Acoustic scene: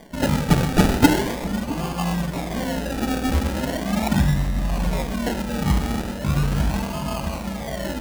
cafe